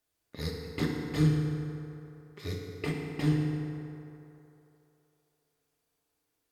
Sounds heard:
cough, respiratory sounds